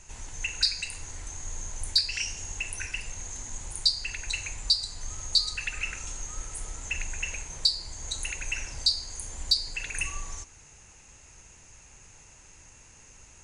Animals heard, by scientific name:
Dendropsophus minutus, Dendropsophus nanus, Leptodactylus podicipinus